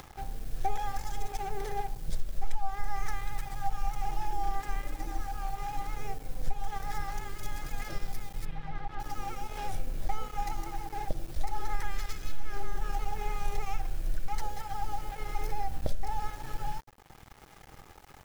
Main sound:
mosquito